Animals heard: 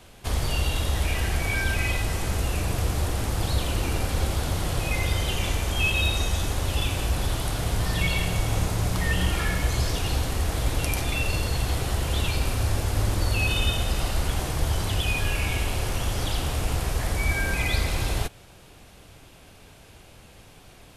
Red-eyed Vireo, Wood Thrush